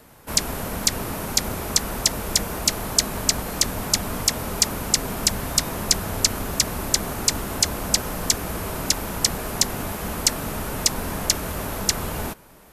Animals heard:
White-crowned Sparrow